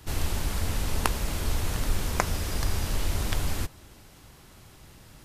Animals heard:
Yellow-rumped Warbler